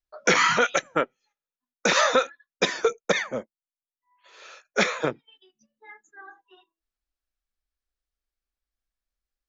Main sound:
cough